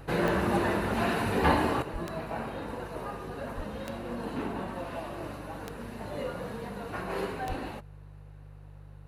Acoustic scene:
cafe